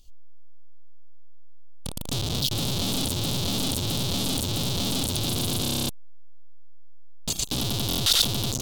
glitch farm # 004
something for glitch artists to take bits and pieces of
created by mangling a sample in Reaper's JS scripting language